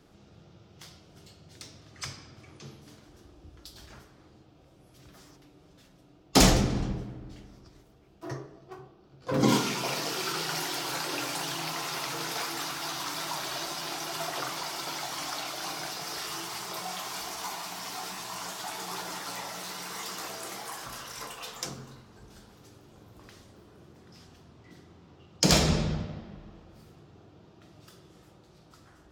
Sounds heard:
door open close, footsteps, toilet flushing